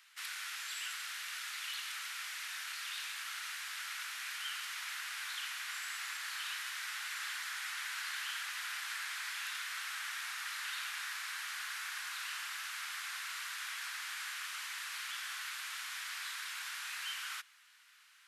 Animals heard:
Red-eyed Vireo